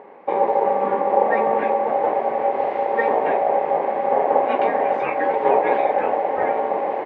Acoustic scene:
subway